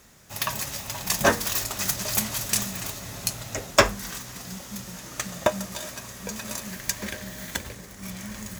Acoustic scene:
kitchen